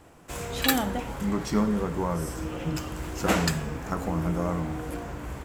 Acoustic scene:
restaurant